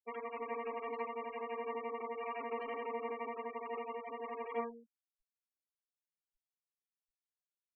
violin tremolo A#2
violin, tremolo